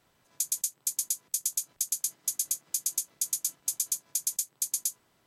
Created With:
Novation Circuit (Drums Only)
February 2019